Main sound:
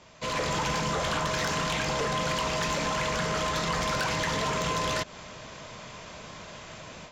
pump